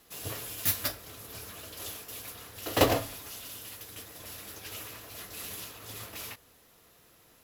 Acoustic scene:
kitchen